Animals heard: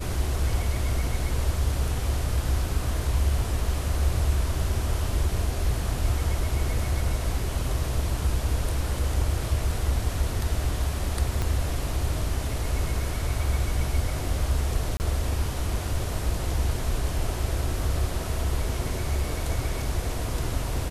White-breasted Nuthatch